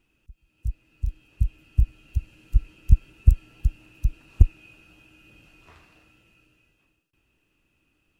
Me flicking my fingers close to the microphone.